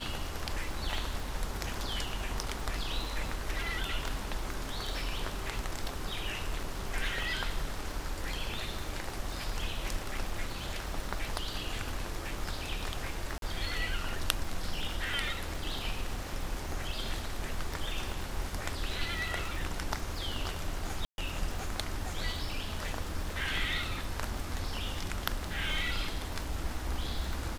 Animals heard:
Red-eyed Vireo, Unknown Mammal